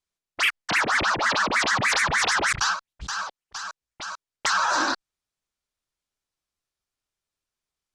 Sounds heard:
scratching (performance technique), musical instrument, music